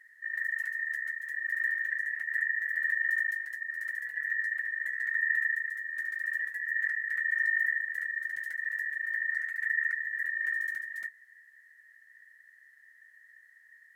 Glitched Oscillations 4
Random rhythmic session of oscillations, screaming and sort of granular feel. Created with Clavia Nord Modular.
[internal filename] 2010 - Faust 3.
digital, electricity, electronic, error, experimental, glitch, granular, modular, noise